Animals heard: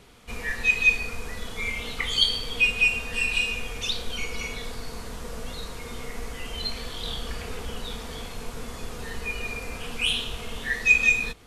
Iiwi